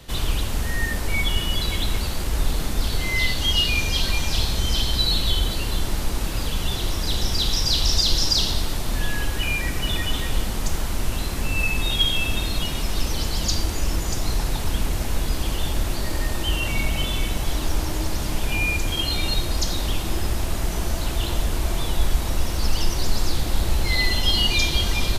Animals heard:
Chestnut-sided Warbler, Hermit Thrush, Ovenbird, Red-eyed Vireo, Winter Wren